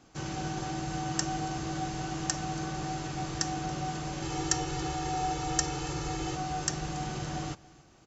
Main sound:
valve